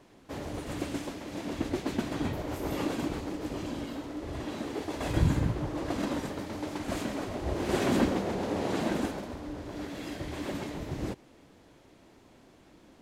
FreightFast Horn - Mixdown
Fast moving freight train at Garret Park. Zoom H6n onboard XY mics and 2x AT2020s spaced 18ft apart. Recording hit the compressor but doesn't quite distort.
railroad, freight, train, locomotive